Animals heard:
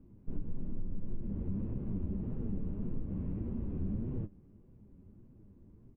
Clark's Nutcracker